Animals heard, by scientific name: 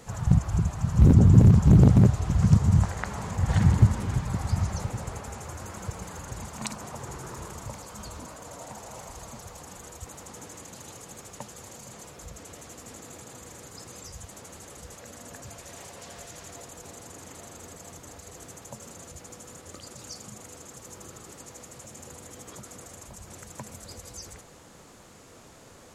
Tettigettalna argentata